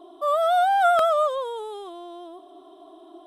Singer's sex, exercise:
female, scales